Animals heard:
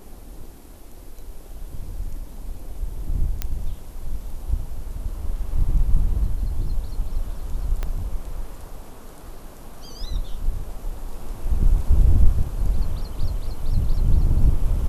Hawaii Amakihi